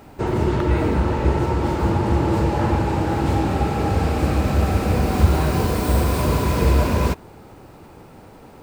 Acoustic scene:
subway station